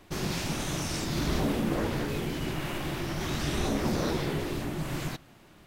A rasengan sound created with my mouth and some wind recordings.
spell, Naruto, fantasy, ball, energy, raikiri, chidori, sphere, rasengan, element, wind, Uzumaki, blowing, Minato, air, Shippuuden, magic